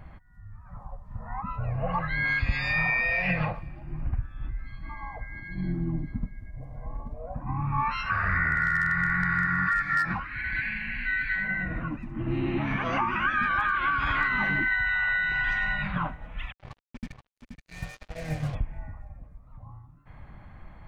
Nightgaunt screams
I took an elk's mating calls and manipulated them to sound like a monster scream. I use this for Nightgaunts in our podcast Ballad of the Seven Dice.
abberation, horror, lovecraft, monster, nightgaunt, scream